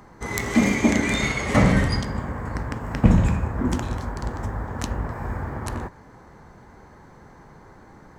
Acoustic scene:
elevator